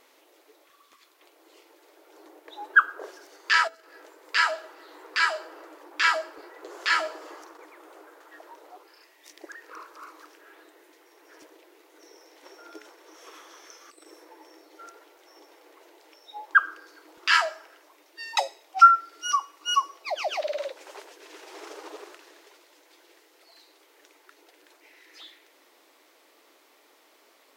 A cleaner version of boziav's recording. They are also excellent mimics, the first one I ever heard convinced me that a train was coming towards me!
bird, birdprosthemadera-novaeseelandiae, birds, mono, new-zealand, tui